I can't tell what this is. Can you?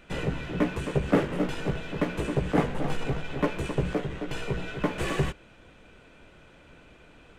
Delayed train-like lo-fi chemical drum loop